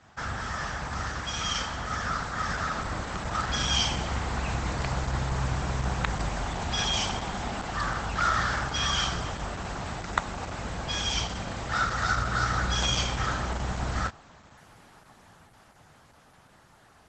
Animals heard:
American Crow, Blue Jay, Northern Cardinal